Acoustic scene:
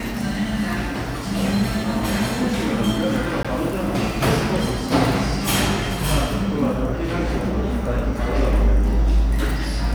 cafe